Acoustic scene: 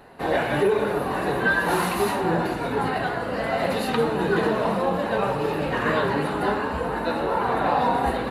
cafe